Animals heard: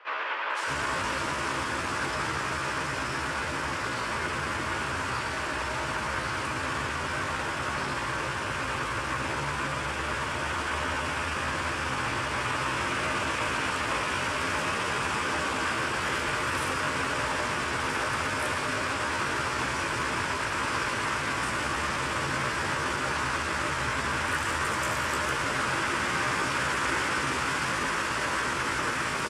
Red-eyed Vireo